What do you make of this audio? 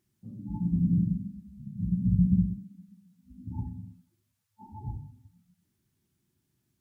tin plate trembling
plate, tin